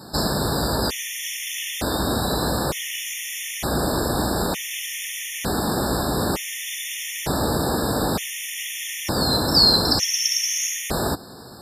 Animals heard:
Black-throated Blue Warbler, Eastern Wood pewee, Yellow-rumped Warbler